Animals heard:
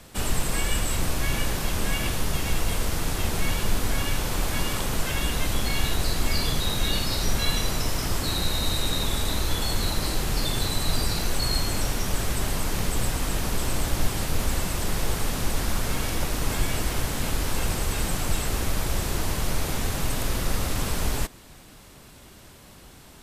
Golden-crowned Kinglet, Red-breasted Nuthatch, Winter Wren